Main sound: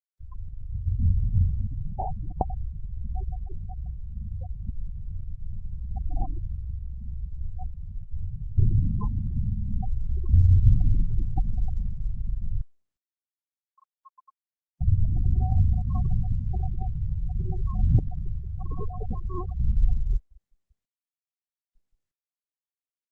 mosquito